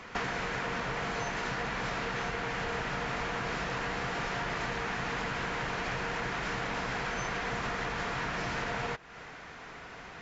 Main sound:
fan